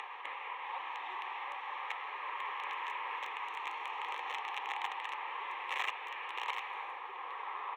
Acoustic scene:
street